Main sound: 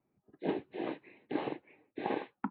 sniff